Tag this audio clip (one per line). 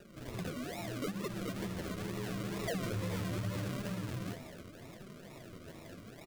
loop
tense
baikal
electronic
atmosphere